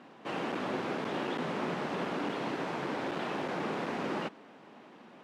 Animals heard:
Red-eyed Vireo